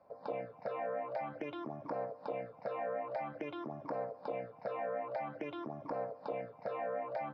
free music made only from my samples
This sound can be combined with other sounds in the pack. Otherwise, it is well usable up to 60 bpm.